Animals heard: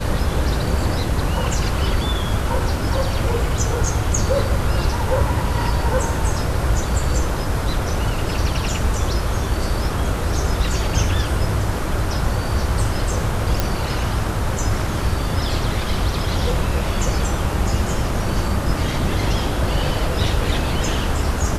Great Kiskadee, Rufous-capped Warbler